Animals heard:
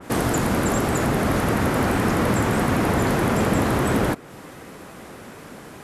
Tufted Titmouse